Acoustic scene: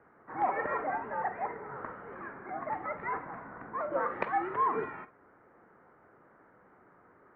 park